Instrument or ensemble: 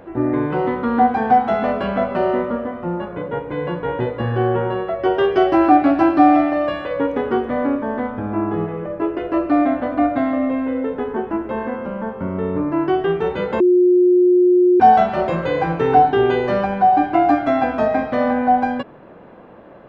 solo piano